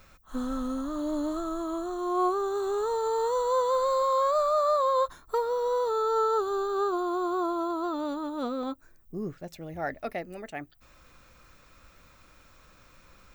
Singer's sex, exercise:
female, scales